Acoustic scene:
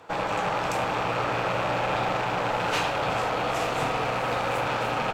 elevator